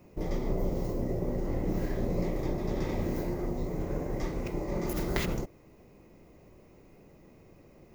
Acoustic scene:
elevator